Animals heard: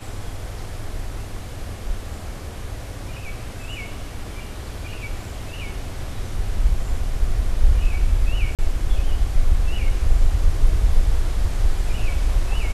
American Robin